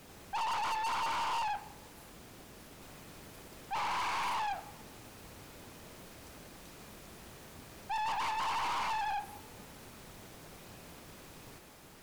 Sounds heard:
bird, wild animals, animal